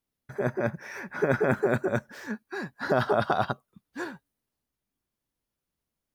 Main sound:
laughter